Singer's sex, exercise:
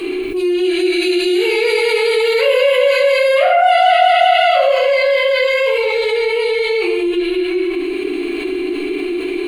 female, arpeggios